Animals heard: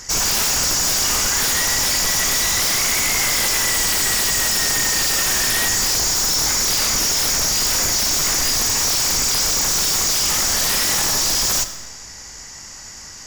Black-faced Cotinga, Rufous-fronted Antthrush, Yellow-rumped Cacique, unidentified bird